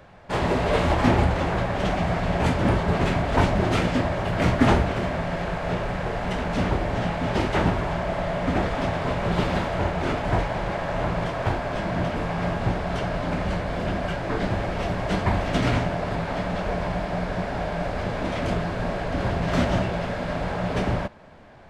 between passenger wagons 20130329 3
Sound between passenger wagons. Outdoor.
Recorded: 29-03-2013.
travel, railway